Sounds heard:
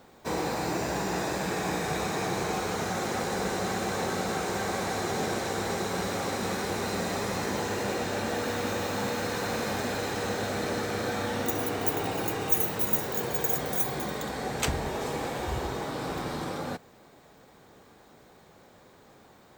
door open close, keychain, vacuum cleaner